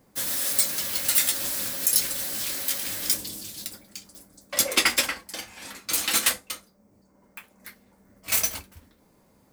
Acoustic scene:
kitchen